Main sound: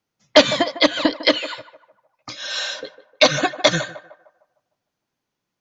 cough